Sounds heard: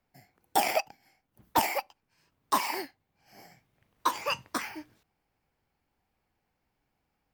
cough, respiratory sounds